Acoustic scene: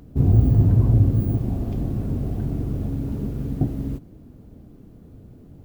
car